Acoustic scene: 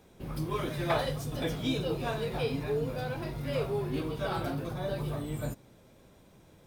crowded indoor